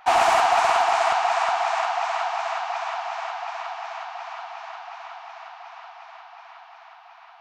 Spacey Trip
Sound, Soundscape, Synth